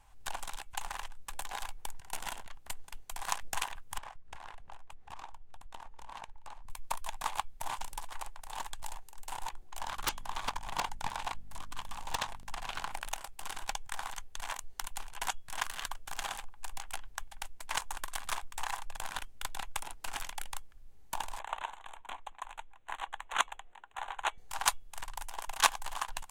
Rubik's Cube 3x3. Recorded with Behringer C4 and Focusrite Scarlett 2i2.